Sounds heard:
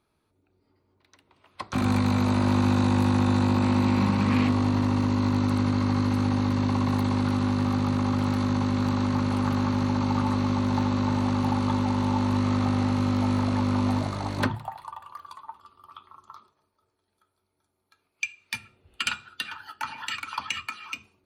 coffee machine, cutlery dishes, running water